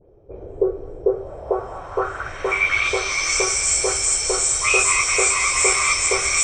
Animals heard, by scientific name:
Boana albomarginata, Boana faber